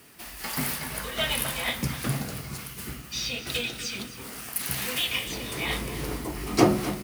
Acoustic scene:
elevator